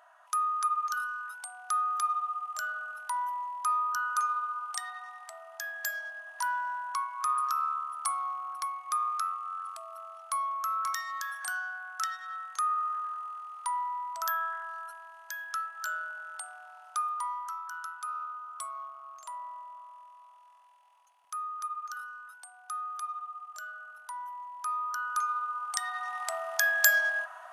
Music box lullaby
Music box loop clean without any background noise.
antique, baby, box, hand-operated, historic, historical, jingle, loopable, lullaby, mechanical-instrument, melancholic, musical-box, music-box, musicbox, sound-museum, toy, wind-up